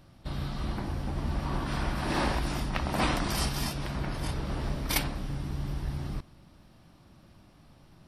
Moving while I sleep. I didn't switch off my Olympus WS-100 so it was recorded.
human, field-recording, lofi, household, nature, bed, noise, body, breath